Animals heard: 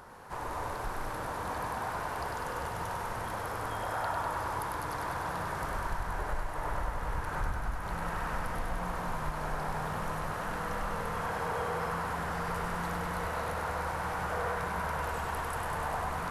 Song Sparrow